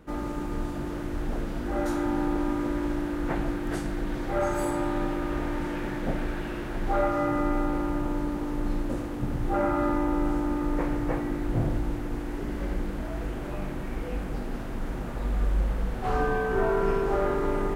sagrada familia - 21h
Recording of the 21h bell ring of Sagrada Familia church in Barcelona. Recorded at a bedroom in the 6th floor of a building close to the cathedral at April 25th 2008, using a pair of Sennheiser ME66 microphones in a Tascam DAT recorder, using a XY figure.
alreves, 21h-bell, church-bell, Spain, programa-escuta, field-recording, Barcelona, sagrada-familia